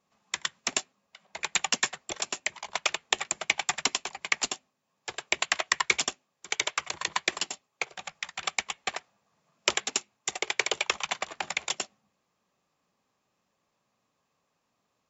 Few (realistic) clicks on a keyboard. Go ahead and do whatever you want with this.
keyboard, type, click, computer, typing, key, keys